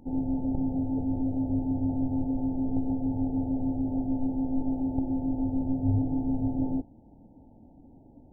alien modulated voices and musical modulated voices in technical atmosphere
alien modulated voices and/or voice-music alien language in technical sounds environment
electronic algorithmic sonic objects
exomusicology, alien-voices, alien, exomusic